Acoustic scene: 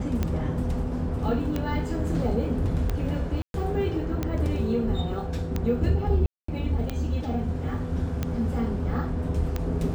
bus